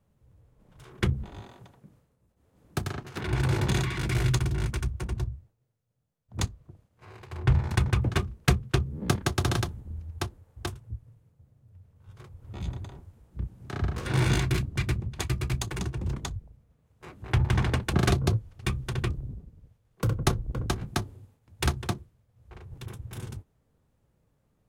bed squeaks many
Squeaky IKEA double-bed, many versions.
PZM-> ULN-2.
Foley, many, sleeping, squeaking, squeaks, squeaky